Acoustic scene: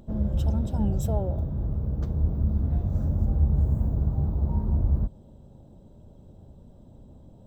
car